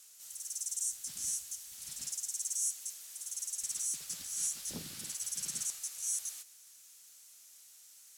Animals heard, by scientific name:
Amphipsalta cingulata